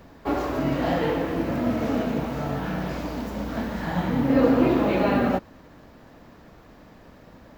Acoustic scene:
crowded indoor